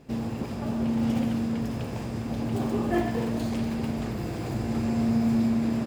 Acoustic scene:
subway station